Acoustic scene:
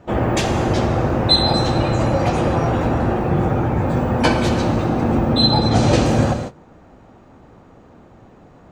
bus